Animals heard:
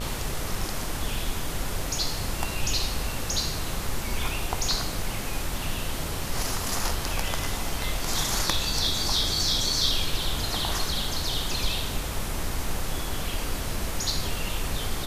Hermit Thrush, Least Flycatcher, Ovenbird, Red-eyed Vireo